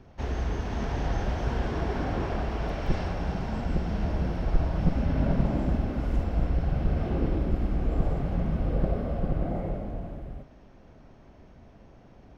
In this recording you can listen a Sparrow, Black headed Warbler and a Serin. Recorded with a Zoom H1 recorder.